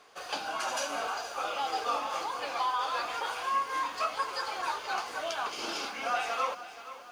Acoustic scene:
restaurant